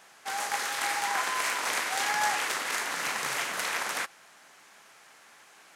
Theatre audience applauding after a song